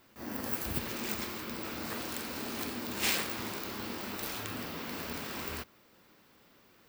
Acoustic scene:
elevator